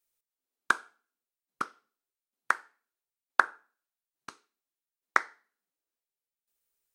Slow Clap Alone
A slow clap by one guy only alone.
alone, applause, boring, clap, lame, slow, slow-clap